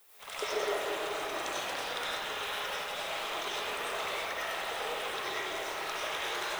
This recording was made along the Ocoee River in Tennessee. It is a combination of 3 or 4 recordings from different locations along the river put into one file.
running-water, tennessee